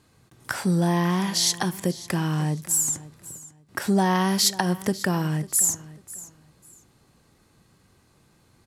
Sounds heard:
female speech and woman speaking, speech, human voice